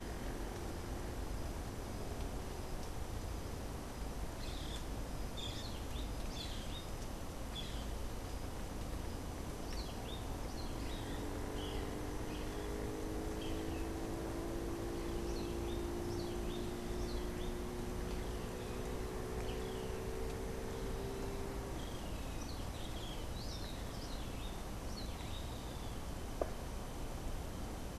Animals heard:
Boat-billed Flycatcher, Cabanis's Wren